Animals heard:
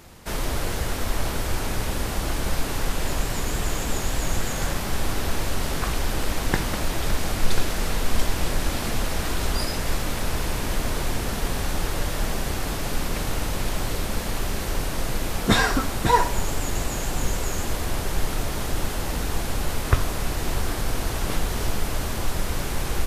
Black-and-white Warbler